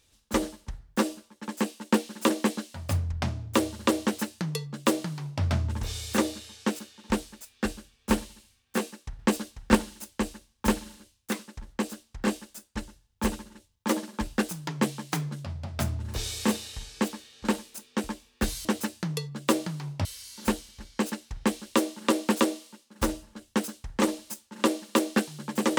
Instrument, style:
drum kit, neworleans